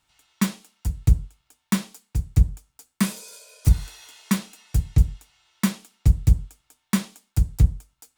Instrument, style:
drum kit, rock